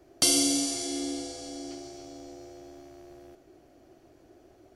splash ting 1
This was hit with my plastic tip on a 17" ride.
crash, cymbal, drum, drums, e, funk, live, loop, recording, rock